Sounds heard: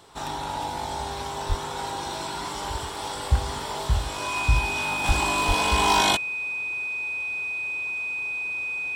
coffee machine, footsteps